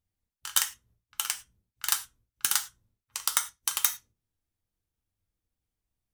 wooden spoons
A few assorted clicks from a wooden spoon instrument.
percussion, click